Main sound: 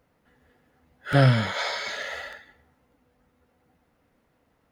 sigh